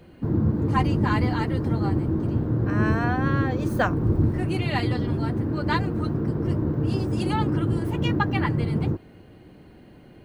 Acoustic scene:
car